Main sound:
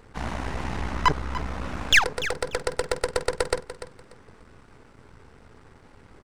beep or bleep